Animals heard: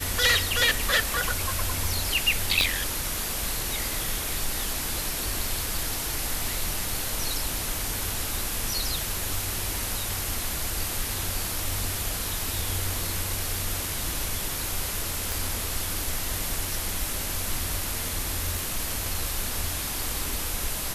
Erckel's Francolin, Eurasian Skylark, Warbling White-eye